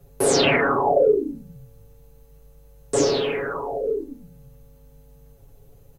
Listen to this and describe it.
nukutusase1 - sleeping gun1
space gun used originally as a sleeping gun in one project. Made with clavia nordlead2